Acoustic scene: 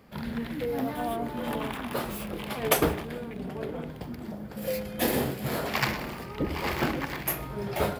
cafe